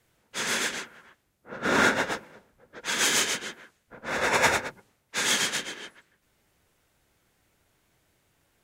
Male Breath Scared Frozen Loop Stereo
Scared or Frozen Breath of a Human (Loop, Male).
Gears: Rode NT4